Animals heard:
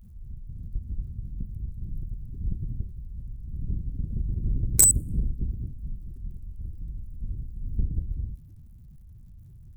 Canada Goose